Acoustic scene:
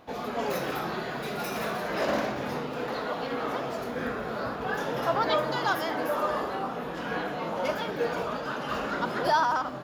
restaurant